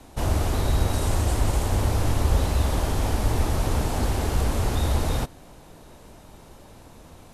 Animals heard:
Eastern Wood-Pewee